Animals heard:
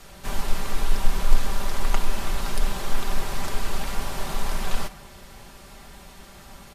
Hermit Thrush